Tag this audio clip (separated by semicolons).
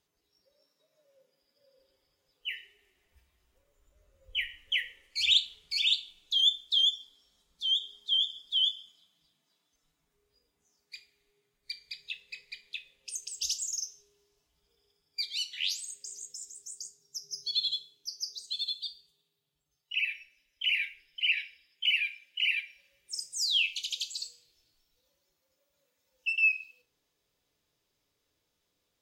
bird; field-recording; bird-song; song-thrush